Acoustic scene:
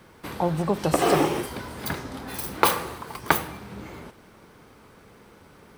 restaurant